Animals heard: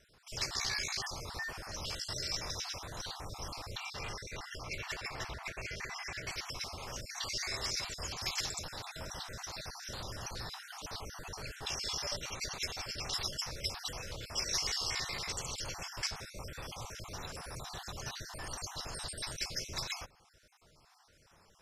Helmeted Guineafowl